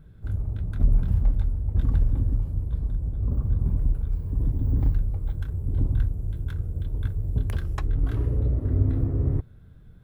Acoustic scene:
car